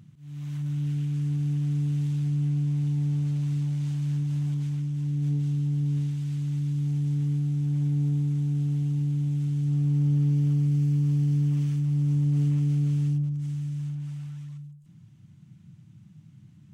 A long subtone concert D natural on the alto sax.